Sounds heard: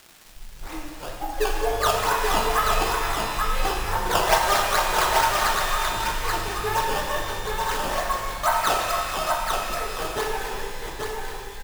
laughter, human voice